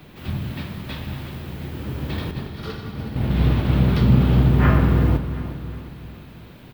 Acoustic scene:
elevator